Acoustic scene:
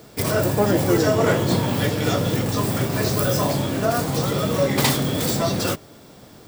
crowded indoor